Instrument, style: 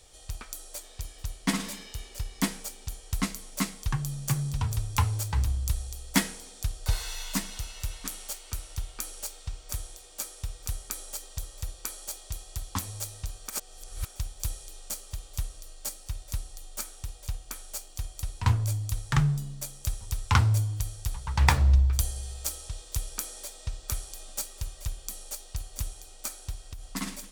drum kit, latin